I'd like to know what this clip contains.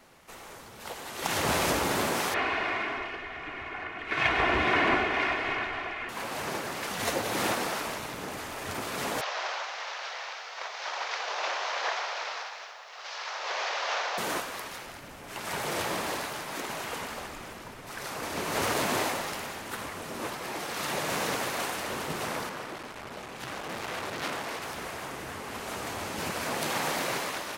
Waves recorded using Zoom H6